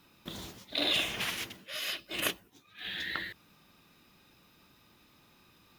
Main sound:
sniff